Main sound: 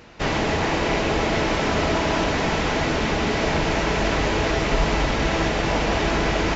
fan